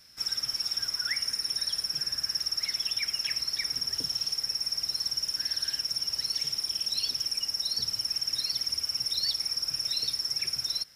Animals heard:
Pale White-eye